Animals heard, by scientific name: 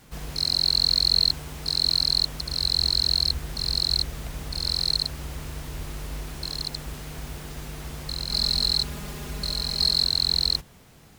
Nemobius sylvestris